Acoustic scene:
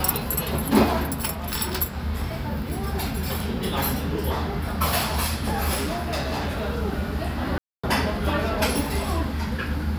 restaurant